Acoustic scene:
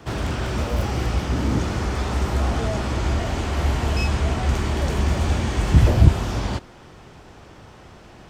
residential area